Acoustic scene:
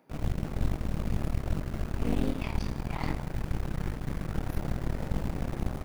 elevator